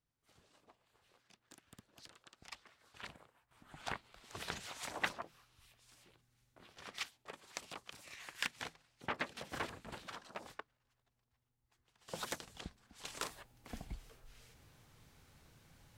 a recording of flipping through pages of a book and a leaflet.